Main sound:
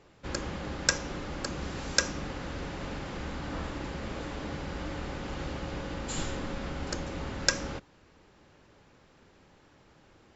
valve